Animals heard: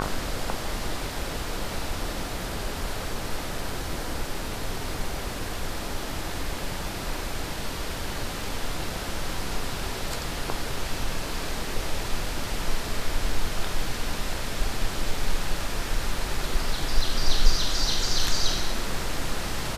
Ovenbird